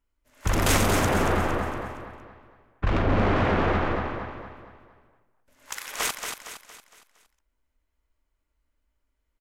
Truck crash with metal crunch. Created with explosion sound created from a pool splash and a can crunch (both sounds are included separately).
Recorded with Zoom H5 with XY capsule and pool sound captured with Oktava MC-012 onto the Zoom H5.
crash, explosion, accident, vehicle